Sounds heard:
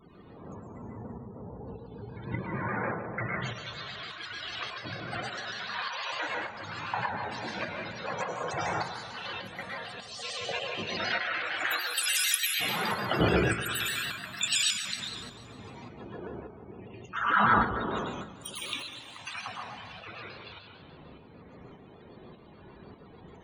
footsteps, keychain, wardrobe drawer open close, window open close